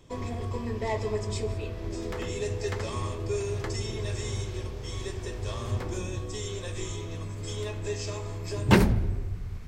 Tangier's best elevators in are all equipped by a radio…
Zoom H2 + Soundman OKM II
Tangier, Morocco - january 2011